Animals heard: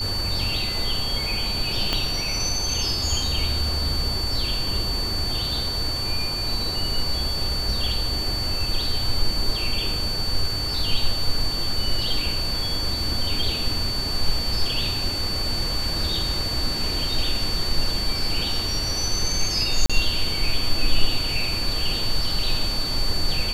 Black-throated Green Warbler, Hermit Thrush, Ovenbird, Red-eyed Vireo, Scarlet Tanager